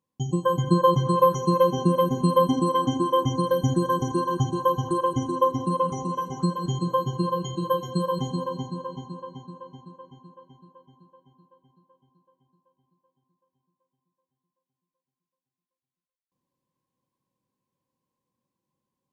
A synth arpeggio.
arppegio, synth